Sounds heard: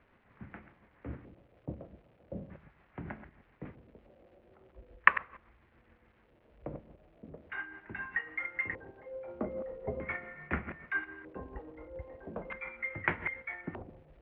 footsteps, light switch, phone ringing